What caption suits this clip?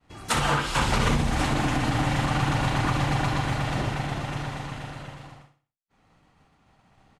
engine-start
A diesel engine starting
Engine-starting, diesel-engine, starting-an-engine